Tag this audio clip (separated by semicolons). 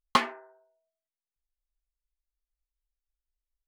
1-shot; velocity; multisample; snare; drum